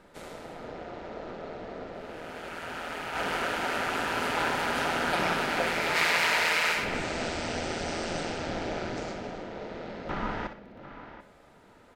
noisy drone sounds based on fieldrecordings, nice to layer with deep basses for dubstep sounds